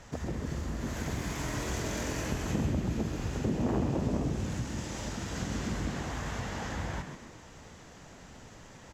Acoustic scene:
street